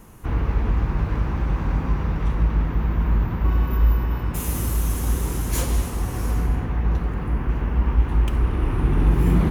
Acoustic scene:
residential area